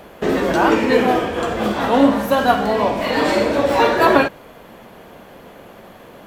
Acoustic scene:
restaurant